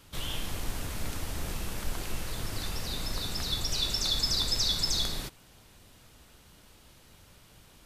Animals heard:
Ovenbird, Scarlet Tanager